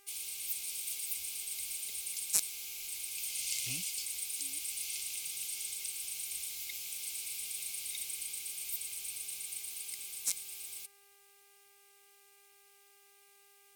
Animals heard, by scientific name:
Leptophyes albovittata